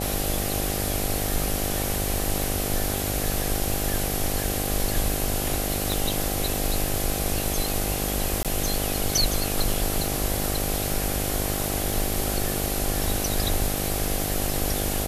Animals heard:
Japanese Bush Warbler, Warbling White-eye